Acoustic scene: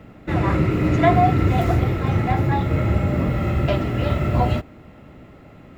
subway